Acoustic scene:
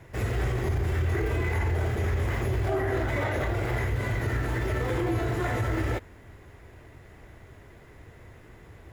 crowded indoor